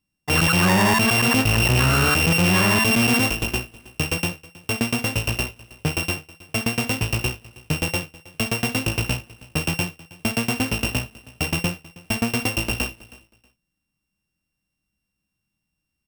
Volca Bass "Vacation Patch #1"
A patch made on the Korg Volca Bass while I was on vacation in Cuba.